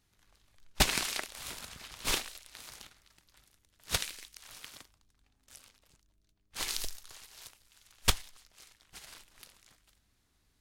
Punching a face
This sound was recorded exactly the same as my previous punching sound. I put a a full lettuce into a plastic bag and punched it repeatedly. Then I added a low pass EQ in order to create the sound of punching a body, so that you don't hear the scratchy tone of the plastic.
human-Body, a, punch-Face, punch, Punching